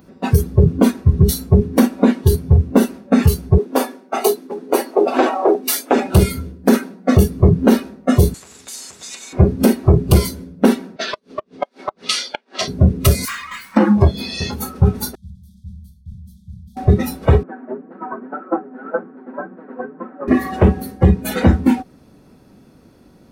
This is a low quality recording from a Panasonic DVX camcorder microphone. This is a recording of random drum beats.
Because of the low quality recording, I have not separated any of the beats, and have faded one into the other.
The drum shells are Spaun, and the cymbals are a mixture of Zildjian and Paiste.
percussion, drummer, loop, percussion-loop